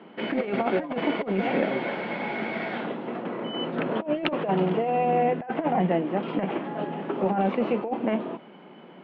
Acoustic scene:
cafe